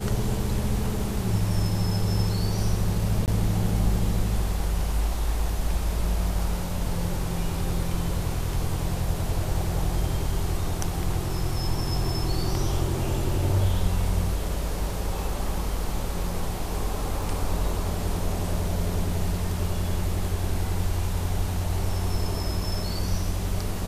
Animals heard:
American Robin, Black-throated Green Warbler, Hermit Thrush